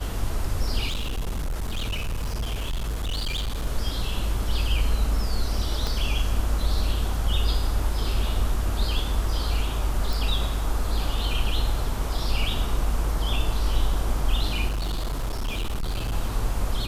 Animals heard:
Black-throated Blue Warbler, Red-eyed Vireo